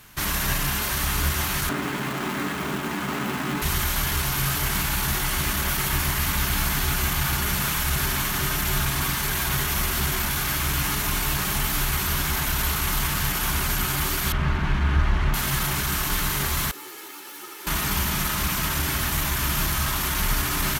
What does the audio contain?
Foley, Street, Ventilation, Hum 02
Ambience, Background, Foley, Hum, Recording, Street, Vent